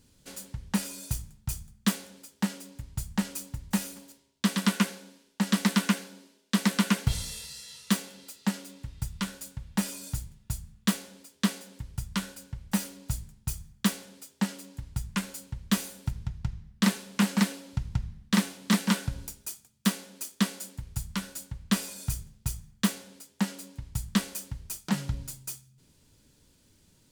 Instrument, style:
drum kit, funk